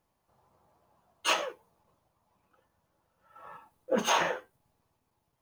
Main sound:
sneeze